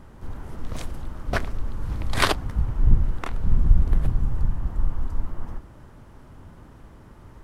Walking on pavement with sport shoes